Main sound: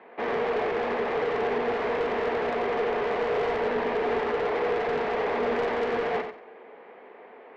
fan